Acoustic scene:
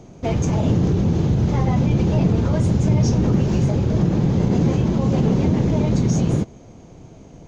subway